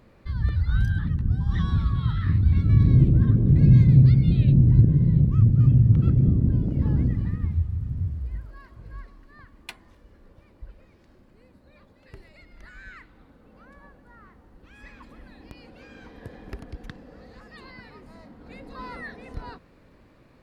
Kids playing football in London Fields